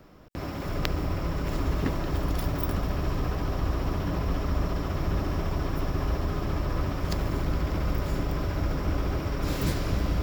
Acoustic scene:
bus